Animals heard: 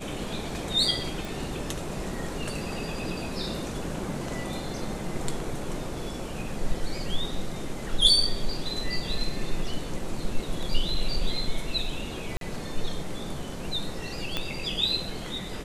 Apapane, Iiwi